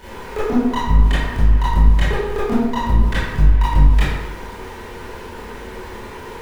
BS Special Perc 1
Hypnotic percussion loop (120 BPM)
groovy, percussion-loop, 120-bpm